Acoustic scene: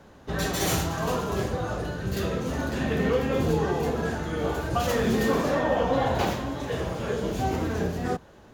restaurant